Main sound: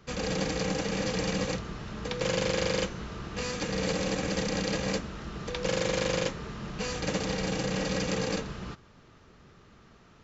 slide rail